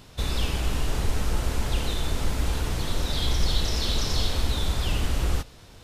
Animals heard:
Blue-headed Vireo, Ovenbird